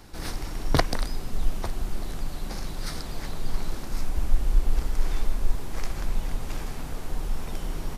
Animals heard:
Black-throated Green Warbler, Ovenbird, Red-eyed Vireo